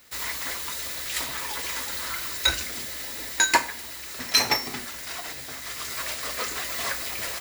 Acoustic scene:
kitchen